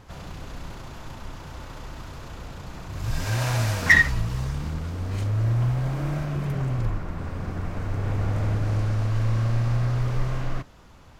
peugot 206 car interior open window accelerating aggressively and driving hastefully
Recorded with a Sony PCM-D50 from the inside of a peugot 206 on a dry sunny day with open window.
Waiting at traffic light, then driver hits the gas the tires squeak and some other cars passing by.
squeaky, open, 206, tire, squeak, aggressively, peugot, accelerating, window, interior, tires, car